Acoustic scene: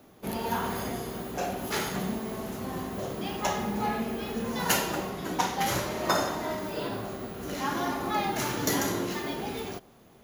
cafe